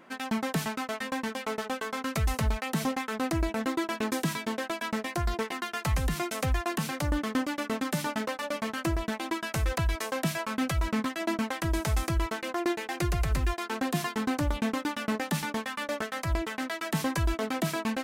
short synth clip that can be used as a loop
electronic, Game, loop, synth, techno